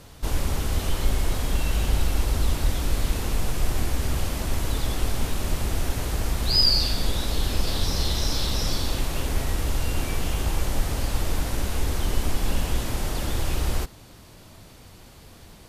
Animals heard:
Eastern Wood pewee, Hermit Thrush, Ovenbird, Red-eyed Vireo